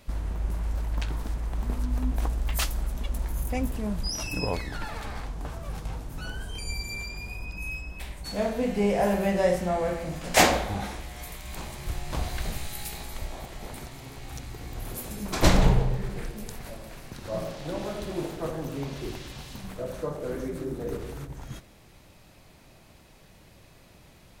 Walking into my apartment building Sunday afternoon while everyone waits for the elevator
apartment-building, buzzer, door-close, entrance, field-recording, footsteps, lock-and-key